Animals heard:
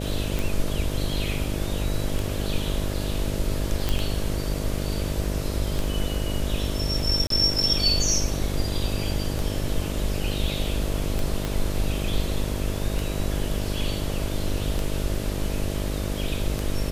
Black-throated Green Warbler, Eastern Wood pewee, Red-eyed Vireo, Song Sparrow